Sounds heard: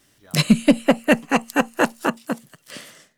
giggle, laughter, human voice